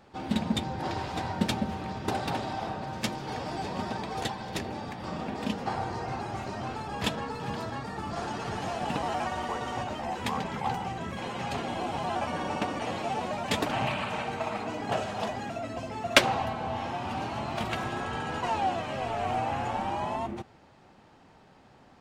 Pinball Hall Of Fame 2
Sounds from the Pinball Hall Of Fame in LAs Vegas.
arkade, game, pinball